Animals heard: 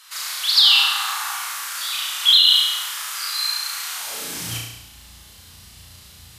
Black-throated Green Warbler, Blue-headed Vireo, Broad-winged Hawk, Hairy Woodpecker, Red-eyed Vireo